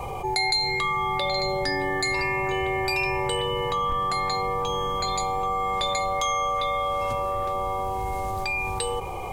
Testing combination of a new Rode NT55 (matched pair with cardio capsules) and Olympus LS-100 (directly via XLR and +48 phantom). Since these are new capsules, I don't know if this clicking sound on one of the capsules - is something that will be gone after some time of work (capacitator release/charge), or if this is faulty capsule. It is the capsule, because I moved it between cables and mic bodies and inputs and devices. Olympus requires gain at 7+ on Hi settings. But these mics are great anyway, so if the capsule is damaged, I will rather opt for replacement than return.